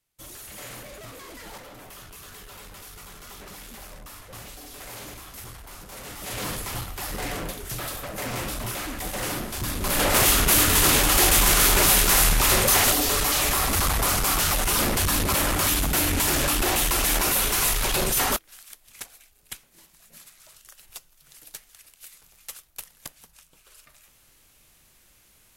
Soundscape LGFR Kylian oscar
French students from
Léon Grimault school, Rennes used MySounds from Germans students at the Berlin Metropolitan school to create this composition intituled " No Title ".